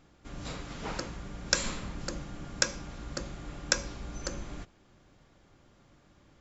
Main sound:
valve